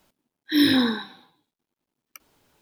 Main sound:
sigh